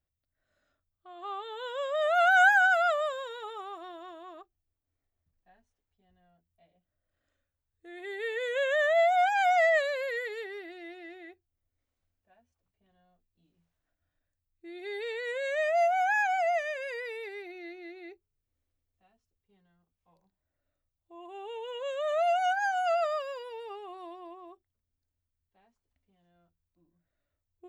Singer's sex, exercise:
female, scales